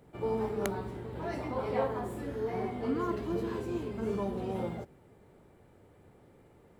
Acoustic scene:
cafe